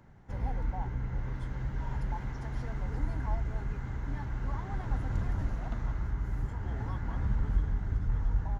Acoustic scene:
car